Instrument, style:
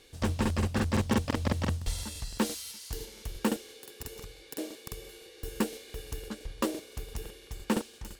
drum kit, blues